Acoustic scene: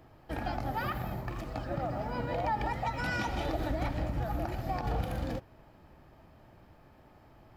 park